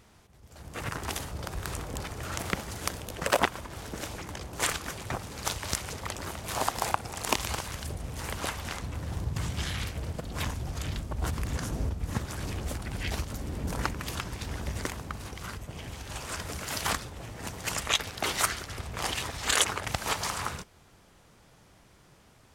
Footsteps Walking Boot Mud and Long Grass
A selection of short walking boot sounds. Recorded with a Sennheiser MKH416 Shotgun microphone.
sfx, crunch, foley, footsteps, walkingboots, boots, mud, squelch, outdoors